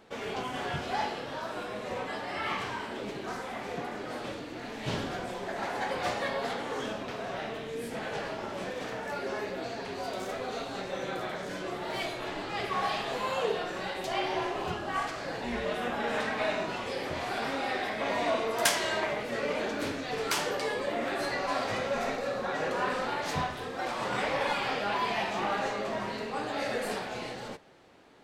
crowd int high school lounge busy students chatting hanging out2 Montreal, Canada
lounge, chatting, Canada, busy, crowd, school, students, high, int